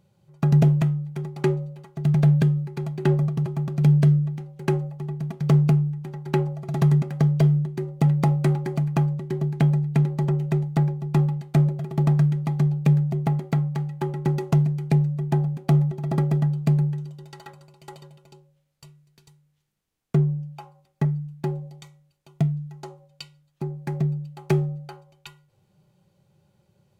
Ceramic Djembe Jamming Small Room
Improvising on an African drum. Should be OK to cut up, sample, loop. Placed the Zoom H2n recorder below it on the floor.